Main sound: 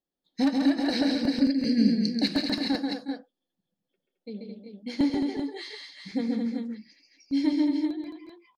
laughter